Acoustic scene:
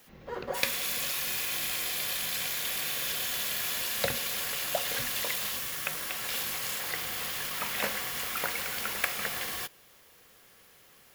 restroom